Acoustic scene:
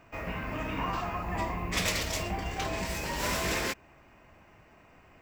crowded indoor